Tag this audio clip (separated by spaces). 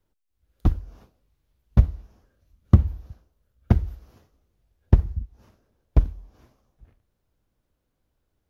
Hitting some impact beating one Hit